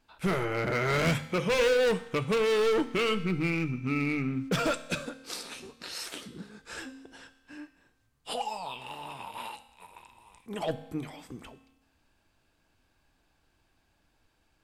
VG Voice - Hero
Voice samples for video games I made for a TIGSource game competition using Audacity. They're made to be chopped up and as flexible as possible for a video game.
This one is of a male hero type character. The sample includes no words, just vocalizations like grunts, eating sounds, and hit sounds.
non-verbal, video-game, vocal